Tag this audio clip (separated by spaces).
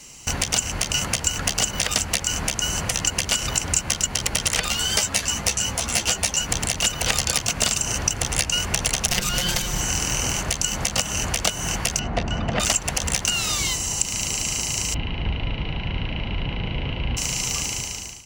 cdrom computer fan ibook laptop mac